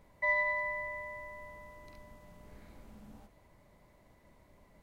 one-shot music box tone, recorded by ZOOM H2, separated and normalized
bell, box, music, tones